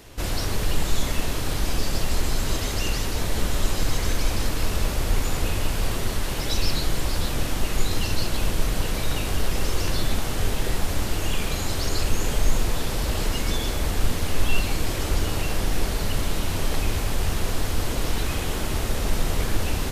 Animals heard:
Black-and-white Warbler, Black-capped Chickadee, Red-eyed Vireo